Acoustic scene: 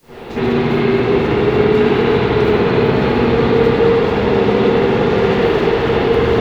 subway station